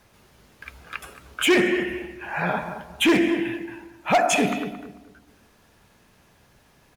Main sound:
sneeze